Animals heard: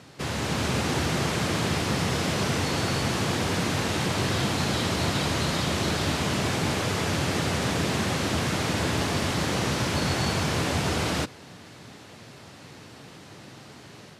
Black-throated Green Warbler, Ovenbird